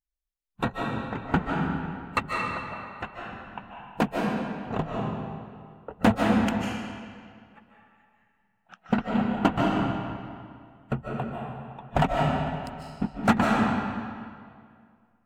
Store Cans Clunking
ambience, can, checkout, clink, clunk, cooling, crinkle, food, produce, store